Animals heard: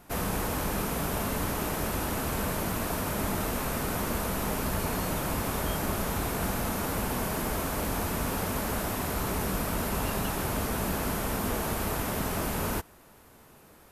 White-crowned Sparrow